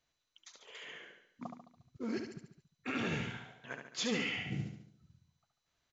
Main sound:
sneeze